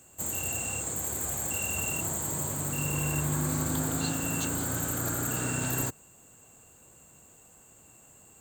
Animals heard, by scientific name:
Oecanthus pellucens